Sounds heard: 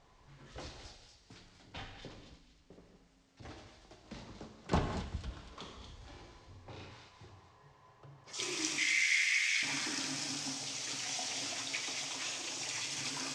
door open close, footsteps, running water